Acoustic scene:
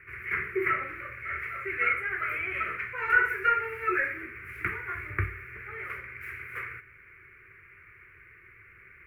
crowded indoor